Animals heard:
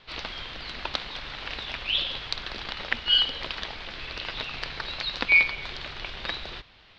Iiwi